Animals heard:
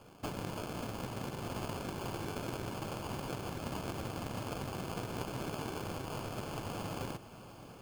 Black-throated Blue Warbler, Ovenbird, Tufted Titmouse